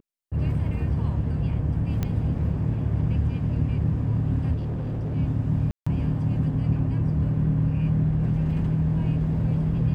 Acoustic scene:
bus